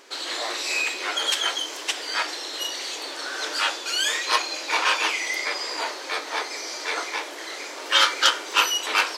saz flamingos
A small group of flamingos calling, with grackles in the background.
aviary, exotic, flamingos, tropical, waterfowl, zoo